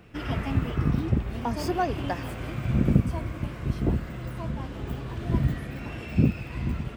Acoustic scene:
residential area